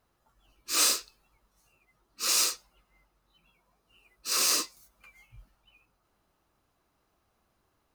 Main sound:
sniff